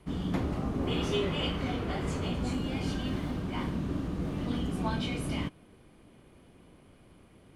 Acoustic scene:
subway